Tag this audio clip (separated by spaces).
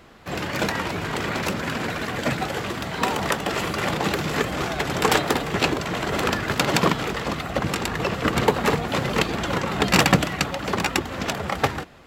floors wood